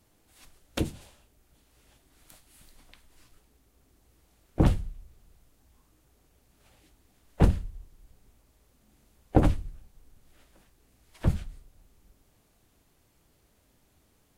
Various impacts of shoulder and back against a wall
Recorded with Zoom H4N pro internal stereo microphones.